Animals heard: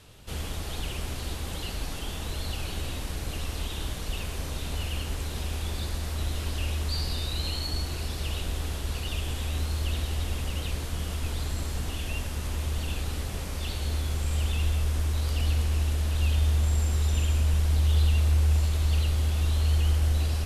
Eastern Wood-Pewee, Red-eyed Vireo